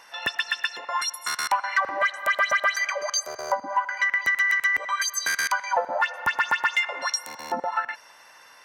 MA SFX RoboticMelody 2
Sound from pack: "Mobile Arcade"
100% FREE!
200 HQ SFX, and loops.
Best used for match3, platformer, runners.